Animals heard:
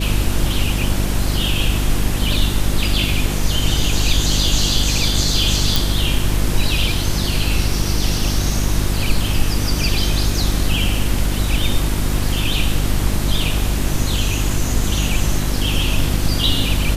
Black-and-white Warbler, Black-throated Blue Warbler, Chestnut-sided Warbler, Ovenbird, Red-eyed Vireo